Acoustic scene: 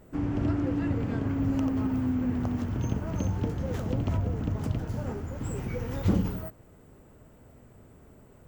bus